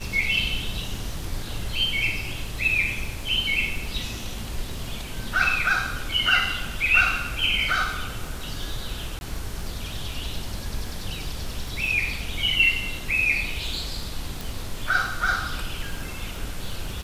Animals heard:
American Crow, American Robin, Chipping Sparrow, Red-eyed Vireo, Wood Thrush